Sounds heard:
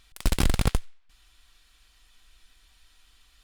fireworks, explosion